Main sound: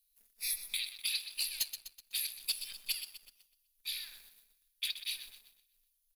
throat clearing